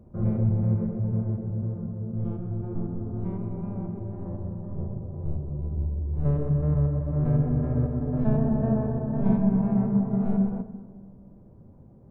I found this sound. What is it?
sweet and deep ambiant melody at 120 bpm, on Reaktor.